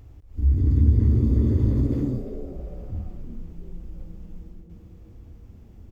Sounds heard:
breathing, respiratory sounds